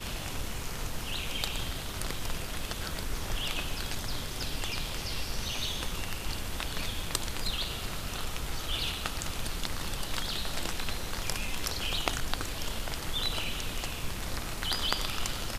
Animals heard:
Black-throated Blue Warbler, Ovenbird, Red-eyed Vireo